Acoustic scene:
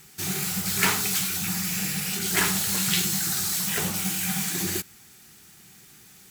restroom